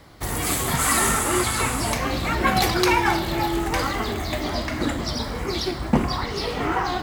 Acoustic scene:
park